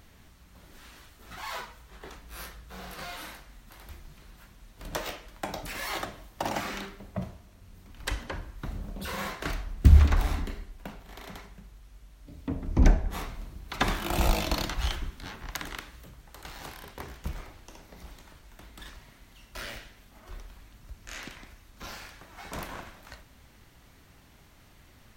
recorded in a house in Austria steps and doors cracking